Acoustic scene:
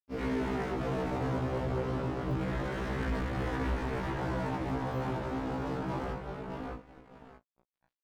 street